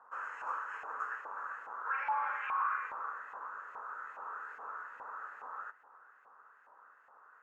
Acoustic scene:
elevator